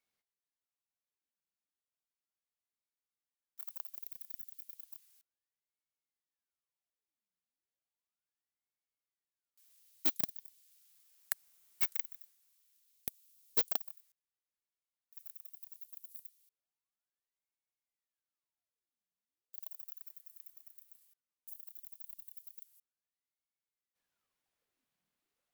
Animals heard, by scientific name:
Odontura glabricauda